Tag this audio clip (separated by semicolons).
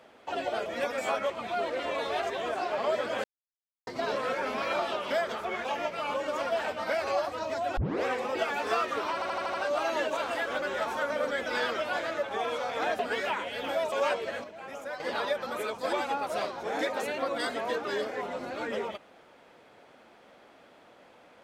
arguing; basketball; crowd; Cuba; Cubans; ext; loud; medium; men; shouting; walla